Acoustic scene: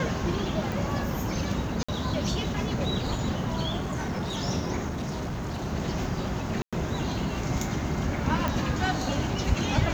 park